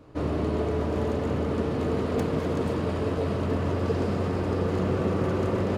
Ambiente - interior de vehiculo
inside a car in a raining day
MONO reccorded with Sennheiser 416